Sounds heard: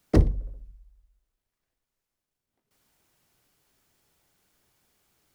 knock, door, domestic sounds and home sounds